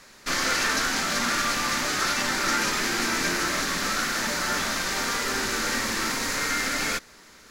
Intense sound of many Panchinko machines chugging and buzzing away within one floor of the Pachinko Tower, Shinbuya, Tokyo.